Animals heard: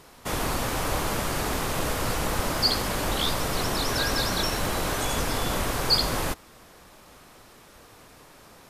Dusky Flycatcher, MacGillivray's Warbler, Mountain Chickadee, Mountain Quail